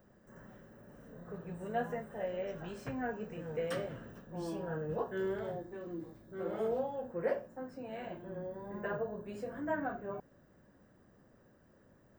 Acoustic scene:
elevator